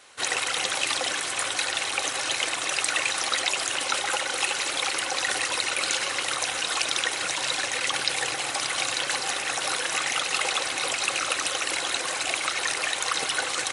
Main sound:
stream or river